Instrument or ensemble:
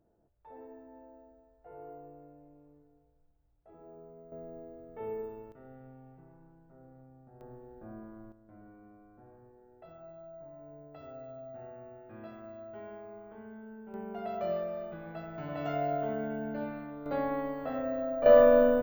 solo piano